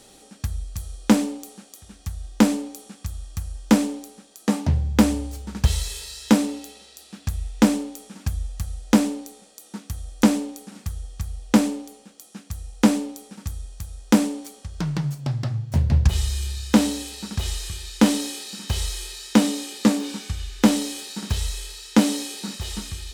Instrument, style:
drum kit, funk